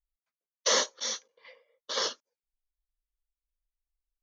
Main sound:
sniff